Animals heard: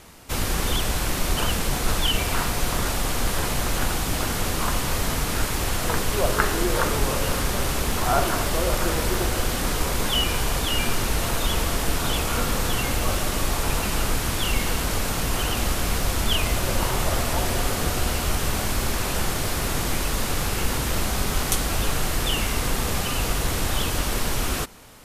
American Robin